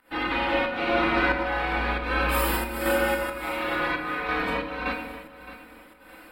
Cathedral bells -binaural, 3 minutes
Binaural* recording of Cathedral bells repeating over and over (not looped). Towards the end of the file the bells are heard from a distance (the recording continued while walking away).
Recording Notes:
1. Recorded in the field using Soundman Okm II binaural microphones with the H1 Zoom recorder. Sunday 87/2/2015 mid afternoon.
2.The recording has been left unedited to allow the greatest amount of creative reworking.
3. Recordings are as long as possible for video usage (it's easier to shorten a sound than to expand it).
4. Volume in these series will be left unaltered to allow easier mixing as far as possible. You won't have distant birdsong louder than a closeup door slam.
Any concerns, send me a message.
*Binaural is a recording method that allows surround sound over stereo headphones but over speakers can add depth when mixed with other sounds.
360, 3d, 3d-sound, ambience, bells, binaural, cathedral, city, field-recording, wedding-bells